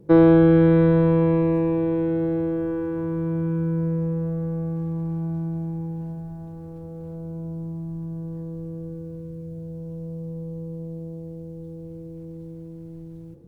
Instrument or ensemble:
grand piano